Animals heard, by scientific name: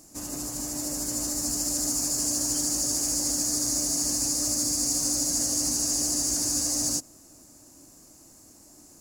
Neotibicen linnei